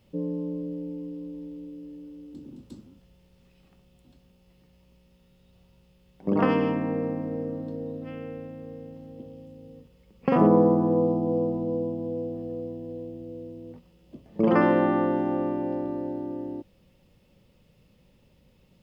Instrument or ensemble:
electric guitar